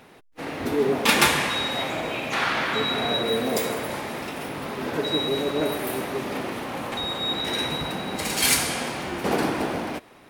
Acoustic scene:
subway station